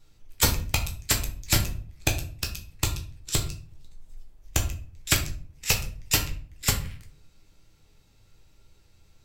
lighter multiple tries
Multiple tries of classic clipper lighter
cigarette, clipper, flame, lighter, spark